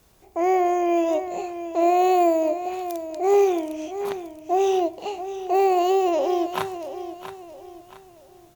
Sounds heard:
speech, human voice